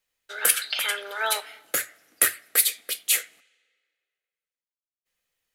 rock and roll made by my voice!
this rock and roll song is made by my voice! hope you guys like it!
roll, yay, yea, me, rock, sounds, voice, by